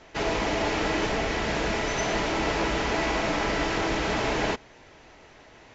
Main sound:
fan